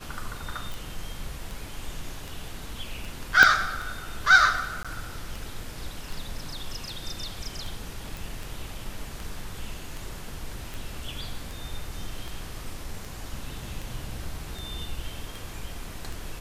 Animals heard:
American Crow, Black-capped Chickadee, Downy Woodpecker, Ovenbird, Red-eyed Vireo